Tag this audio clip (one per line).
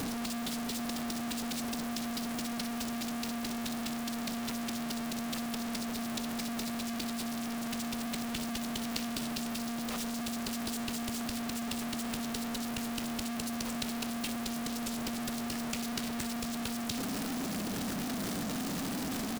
beating-off
masturbating
jerking-off
masturbation